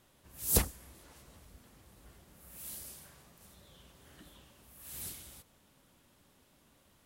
sonido de cortina
sonido de toque de mano en una cortina.
se va tocando lentamente la cortina mientras el microfono esta super cerca para captar hasta el mas minino segundo
cortina, de, sonido